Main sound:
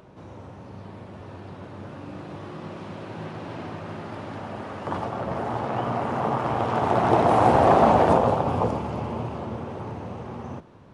car